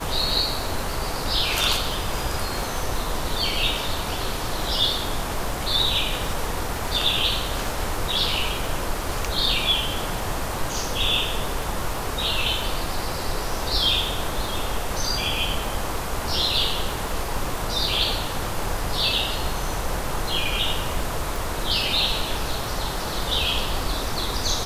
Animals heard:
Black-throated Blue Warbler, Black-throated Green Warbler, Ovenbird, Red-eyed Vireo